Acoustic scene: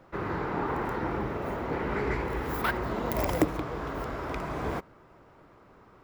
residential area